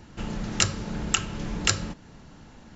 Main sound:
valve